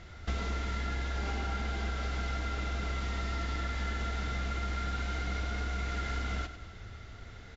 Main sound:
fan